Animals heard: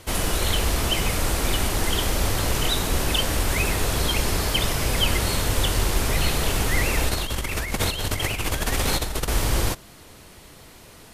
Black-headed Grosbeak